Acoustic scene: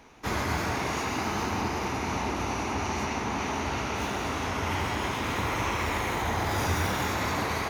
street